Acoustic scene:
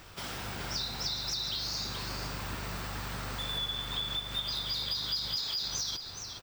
park